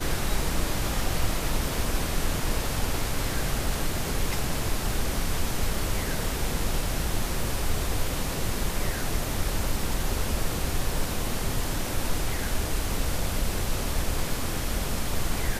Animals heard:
Hermit Thrush